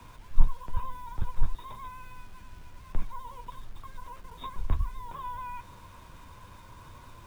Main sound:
mosquito